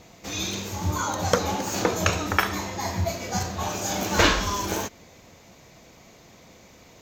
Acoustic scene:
restaurant